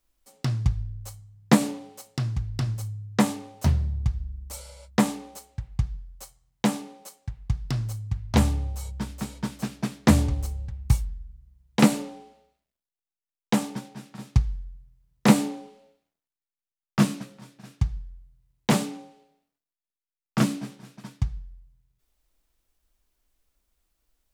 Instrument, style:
drum kit, rock